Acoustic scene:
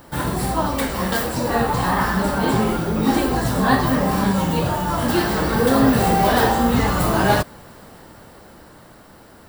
cafe